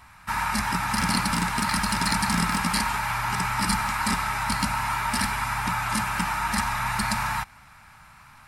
Samsung P120 - 7200rpm - FDB
A Samsung hard drive manufactured in 2005 close up; spin up, writing, spin down.
This drive has 2 platters.
(sp2504C)